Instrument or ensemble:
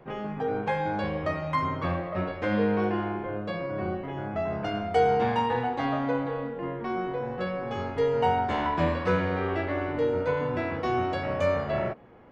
solo piano